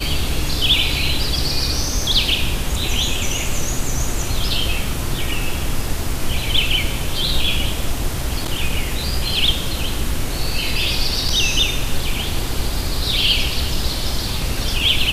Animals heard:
Black-throated Blue Warbler, Eastern Wood pewee, Ovenbird, Pine Warbler, Red-eyed Vireo